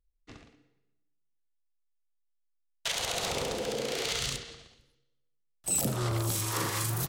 Alien/Robot Sounds
Made with sylenth 1, loads of effects and some foley stuff.
Abstract, Alien, Electric, Glitch, Robot, robotic, Sci-fi, Sound, Sound-Design, space, Synthesizer, Technology, Weird